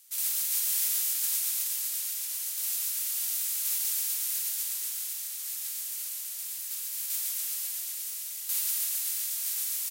This sample is part of the "Space Drone 3" sample pack. 1minute of pure ambient space drone. Shaker like noises.
ambient, drone, reaktor, soundscape, space